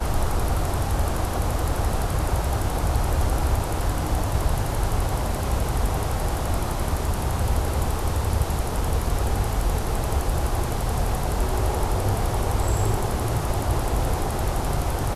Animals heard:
Brown Creeper